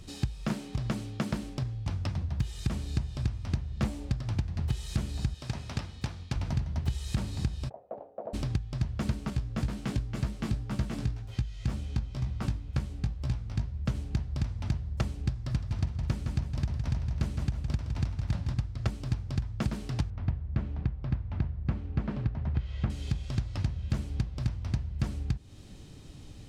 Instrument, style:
drum kit, jazz